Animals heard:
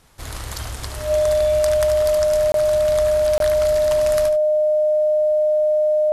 Black-capped Chickadee